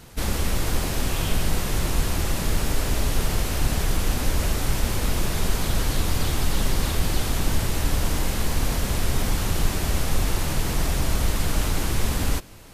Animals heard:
Ovenbird, Red-eyed Vireo